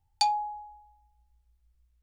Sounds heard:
marimba and xylophone, mallet percussion, percussion, musical instrument, music